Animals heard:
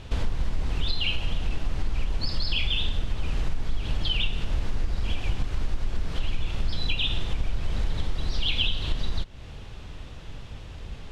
Ovenbird, Red-eyed Vireo